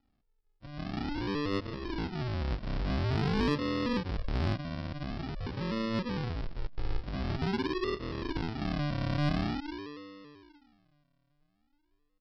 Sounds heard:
bowed string instrument, musical instrument, music